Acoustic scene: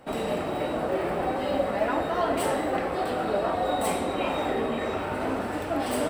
subway station